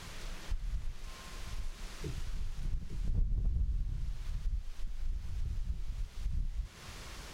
A windy night
wind, beam, ambience, atmosphere, wind-chimes, windy-night